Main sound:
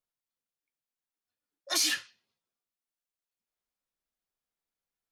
sneeze